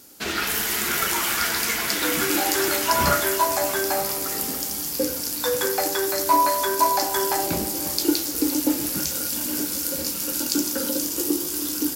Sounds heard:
phone ringing, running water, toilet flushing